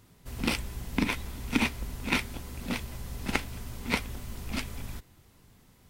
I eat a carrot
In this royal jelly of acoustic artistic expression the creator, Me, eats a delicious, sweet and crisp carrot which was orange.
My chewing frequency varies from a big open chew, where I bite off a piece of carrot and make this piece more little with the help of my teeth and my tongue many times, to 2 or even 3 bite offs of carrot pieces.
This phenomenon comes from randomly occurring variations in human chewing habits.
Now it colors my poop orange thanks to carotene.
Additionally I now can see better in the dark thanks to the tremendous amount of vitamin A carrots have.
I recorded it with my USB Microphone S01U from Samsung in Ableton Live.
Thank your for your interest.
carrot, chewing, delicious, eat, eating, orange, vegetable